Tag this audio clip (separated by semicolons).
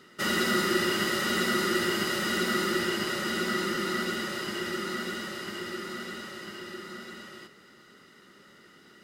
air; distorsion; paulstretch; shock